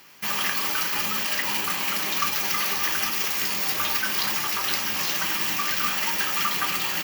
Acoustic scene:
restroom